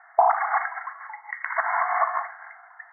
Water sound collection
drip, drop, hit, splash, water, wet